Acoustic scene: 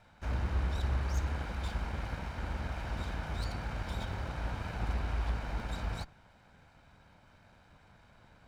park